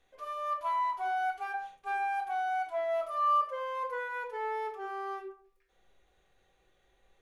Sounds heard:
wind instrument and woodwind instrument, musical instrument, music